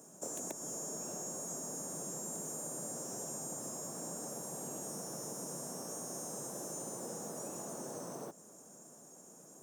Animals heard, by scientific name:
Neotibicen canicularis